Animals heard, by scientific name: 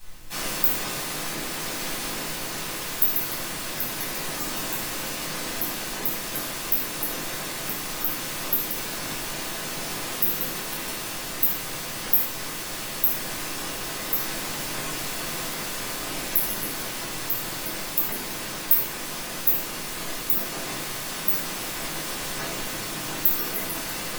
Leptophyes laticauda